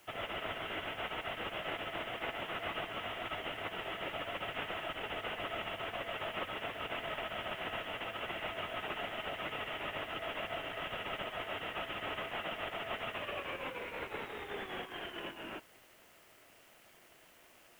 An engine sound from a reaktor synth I built which can produce many different types of engine and mechanical sounds, using the granular synthesis of reaktor 3.
Engine revs up, runs for a bit, then cycles down
engine, machine, motor, reaktor, rev